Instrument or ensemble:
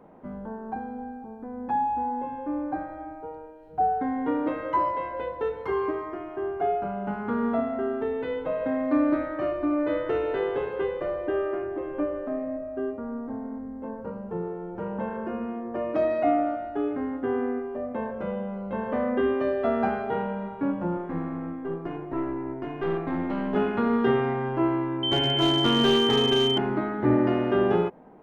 solo piano